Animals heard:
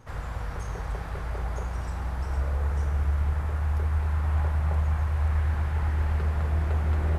Downy Woodpecker